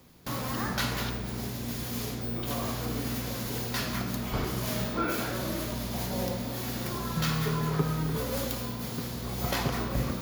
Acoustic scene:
cafe